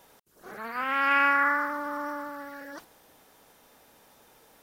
distort-meow
I made a cat sound like it was in the mating season by slowing down the "meow" and dropping it an octave.
miaow, meow, cat